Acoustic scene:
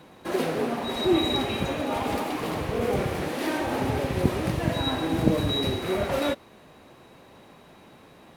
subway station